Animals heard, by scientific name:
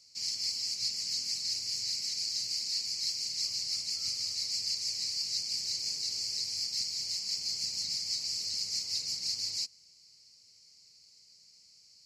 Cicada orni